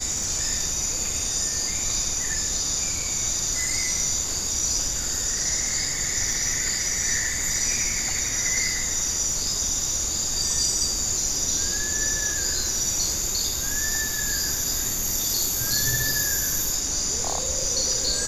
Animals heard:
Amazonian Motmot, Cinereous Tinamou, Cinnamon-throated Woodcreeper, Long-billed Woodcreeper